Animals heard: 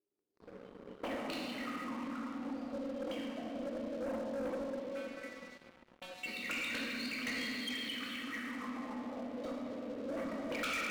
Red-backed Scrub-Robin